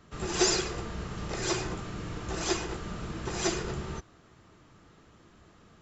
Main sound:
slide rail